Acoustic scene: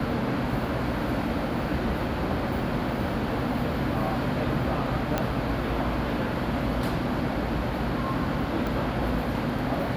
subway station